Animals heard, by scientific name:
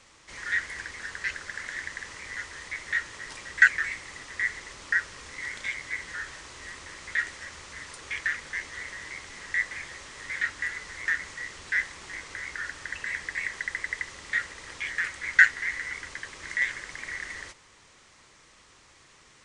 Boana bischoffi